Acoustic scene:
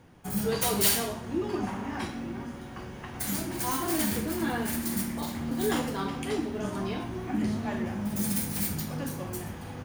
restaurant